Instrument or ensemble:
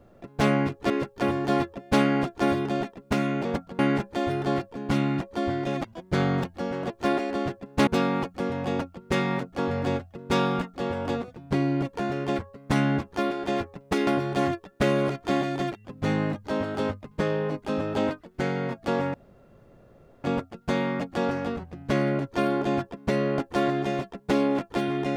acoustic guitar